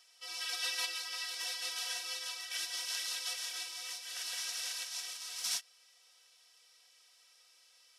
pipe resonator reverb granular-synthesis processed-sound sound-effect